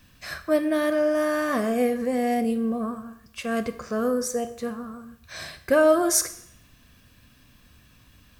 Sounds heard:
female singing, singing, human voice